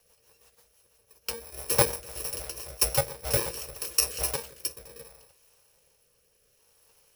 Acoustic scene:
kitchen